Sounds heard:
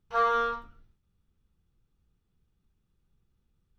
wind instrument and woodwind instrument, musical instrument, music